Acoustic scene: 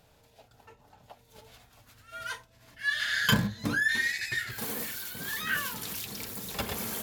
kitchen